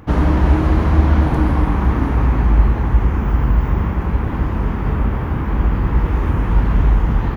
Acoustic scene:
residential area